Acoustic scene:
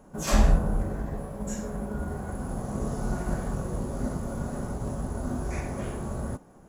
elevator